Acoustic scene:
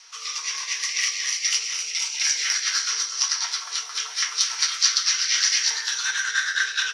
restroom